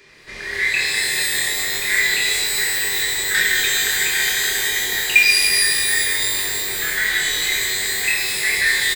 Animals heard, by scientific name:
Boana bischoffi